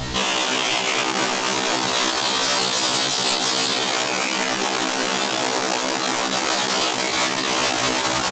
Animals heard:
Ovenbird, Scarlet Tanager, Wood Thrush